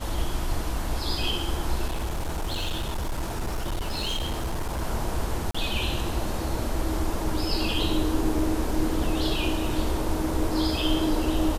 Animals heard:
Eastern Wood pewee, Red-eyed Vireo